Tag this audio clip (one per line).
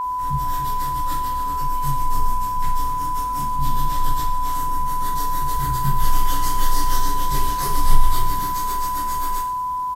drawing
pen
writing